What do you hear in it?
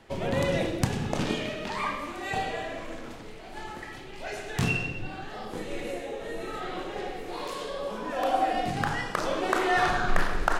Queneau Basket 05
cour de sport jeu de basket dans un gymnase
basketball, game, gymnase, people, sport